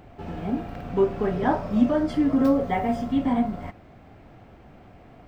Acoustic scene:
subway